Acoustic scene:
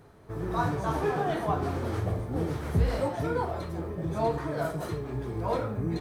cafe